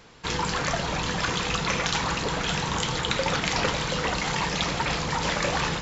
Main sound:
pump